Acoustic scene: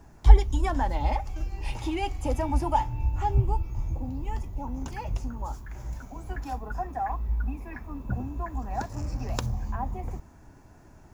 car